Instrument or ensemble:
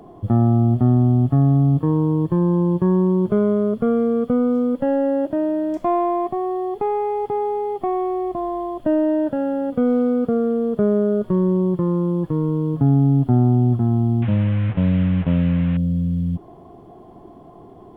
electric guitar